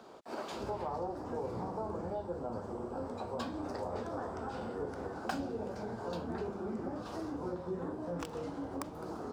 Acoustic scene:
crowded indoor